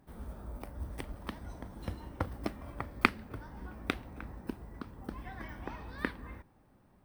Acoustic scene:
park